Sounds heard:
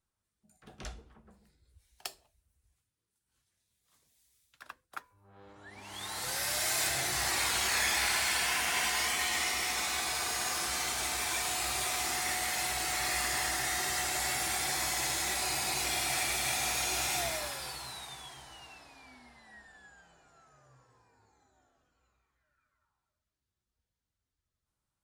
door open close, light switch, vacuum cleaner